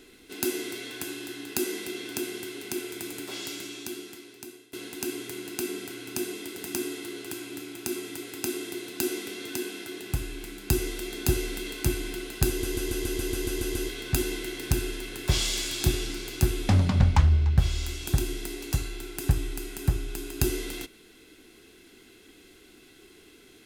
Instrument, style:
drum kit, jazz